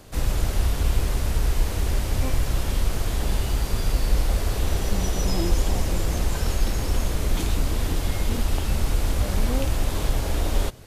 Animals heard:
Black-throated Green Warbler, Yellow-rumped Warbler